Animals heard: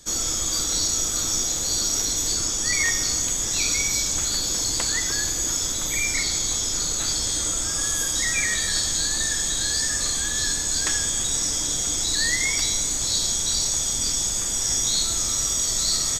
Black-billed Thrush, Buckley's Forest-Falcon, Ferruginous Pygmy-Owl, Long-billed Woodcreeper, Rufous-fronted Antthrush